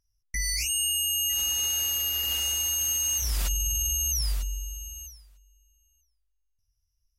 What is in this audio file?
hardcore siren 1
A simple siren effect.
alarm, dub, effect, fx, reverb, scifi, space, synthedit, synthesized